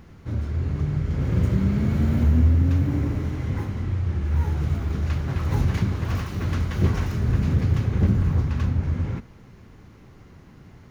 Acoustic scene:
bus